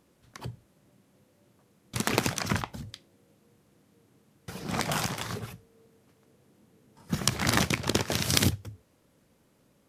Various sounds of a paper bag being moved and crumpled for you to chop up and use.
paper, crumple, scrunch, bag, rustle, crunch